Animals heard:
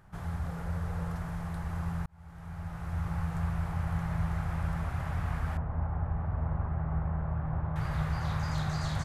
Ovenbird